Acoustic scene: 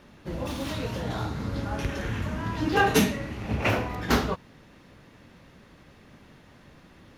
cafe